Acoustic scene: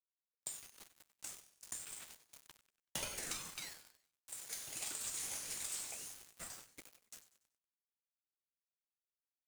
kitchen